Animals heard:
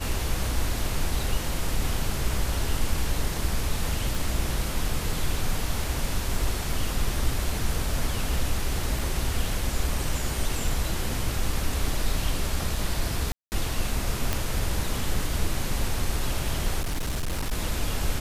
Blackburnian Warbler